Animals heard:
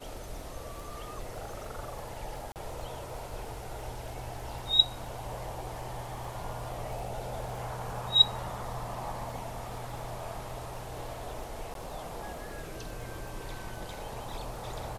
Pygmy Batis